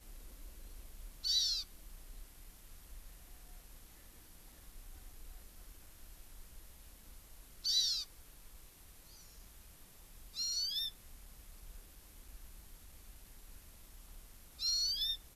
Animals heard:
Erckel's Francolin, Hawaii Amakihi